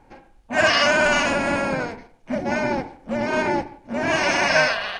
Demon Baby Cry 01 Mixdown 1
This is a sound I made in Audition with the use of pitch bending and some muddling techniques. It was also crafted from: